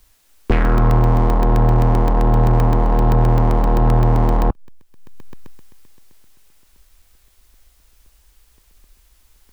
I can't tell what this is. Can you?
SW-PB-bass1-Eb1
This is the first of five multi-sampled Little Phatty's bass sounds.